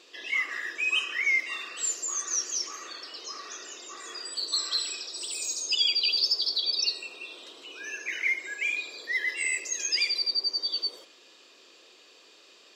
Spring Sound Safari 19/04/2022
This is a sound safari of birds heard during a short walk. The recordings are in the same sequence as encountered. The main birds that can be heard are (with approximate times):
00:00 Blackbird (can also hear blue tit and wood pigeon in the background)
01:27 Blue tit (with great tit and wood pigeon in the background)
02:08 Blue tit and great tit (a pheasant can be heard in this section)
03:16 Great tit, blue tit and blackbird (with crow and song thrush in the background)
04:26 Blackbird (with great tit and chiffchaff in the background)
07:30 Nightingale
The birds were mostly in trees and bushes along the route.
This was recorded with a parabolic microphone and a Zoom F6.
This was a noisy environment on a normal work day. Some reduction in noise has been achieved by applying a high pass filter, though not for the nightingale as this was a good volume and the background noise did not intrude.
birds, nature, field-recording, spring, birdsong, sound-safari